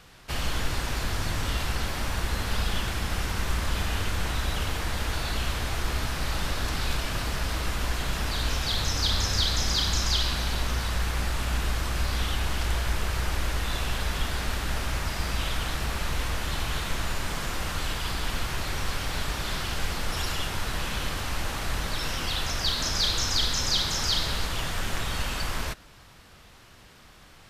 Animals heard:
Ovenbird, Red-eyed Vireo, Unknown Mammal